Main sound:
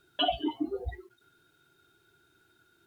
sigh